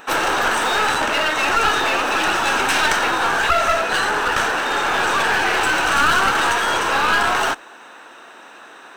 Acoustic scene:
subway station